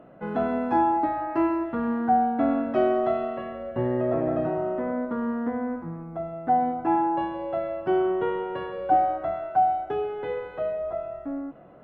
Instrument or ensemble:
solo piano